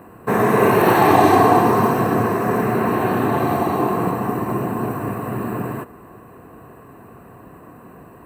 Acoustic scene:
street